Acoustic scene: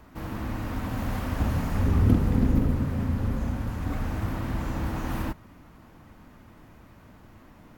bus